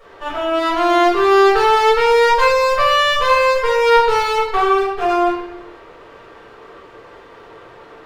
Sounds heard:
trumpet, brass instrument, musical instrument, music